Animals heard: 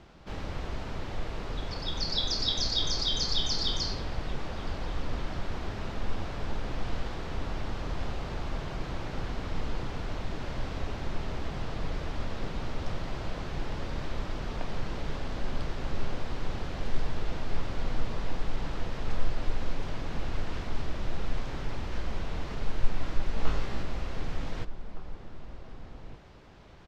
Ovenbird